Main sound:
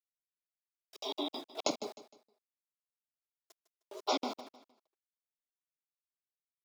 sigh